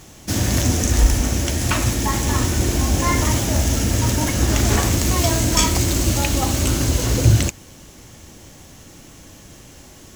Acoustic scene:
crowded indoor